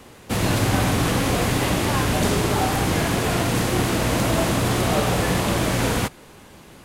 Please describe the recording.
People talking in Korean, motorbike, water. At Noryangjin Fish Market.
20120718